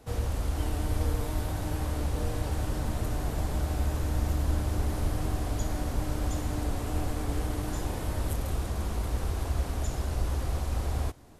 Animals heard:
unidentified bird